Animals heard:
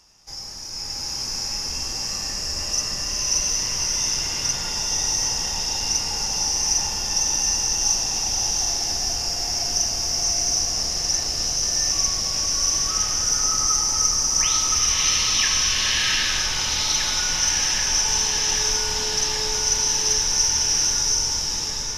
Black-faced Antthrush, Dusky-capped Greenlet, Gray Antbird, Purple-throated Euphonia, Screaming Piha, White-crested Spadebill, Yellow-margined Flycatcher